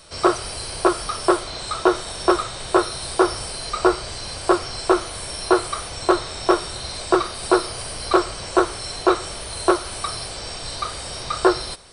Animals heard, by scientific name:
Boana faber